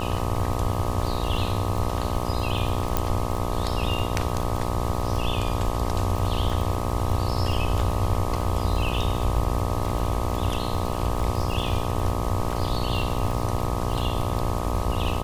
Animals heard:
Red-eyed Vireo